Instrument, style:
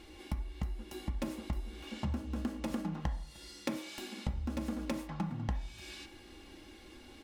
drum kit, rock